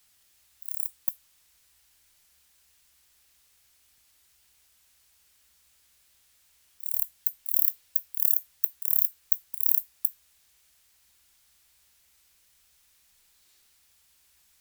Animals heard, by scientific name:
Barbitistes ocskayi